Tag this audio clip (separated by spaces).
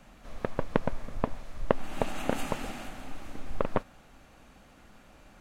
field hole recording works new blow year fire